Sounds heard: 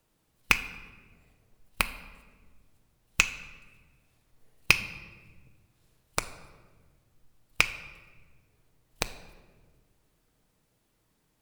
hands